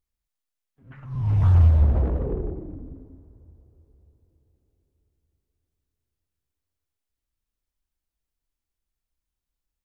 My first try for sound of space jet or something like that...
Used sounds:
- jet
- closing door
- helicopter
- fan